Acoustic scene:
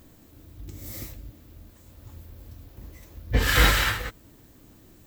kitchen